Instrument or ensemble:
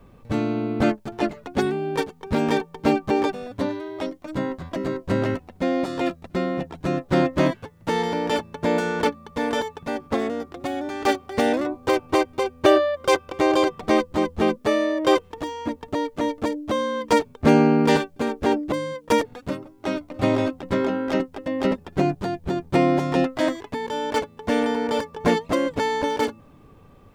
acoustic guitar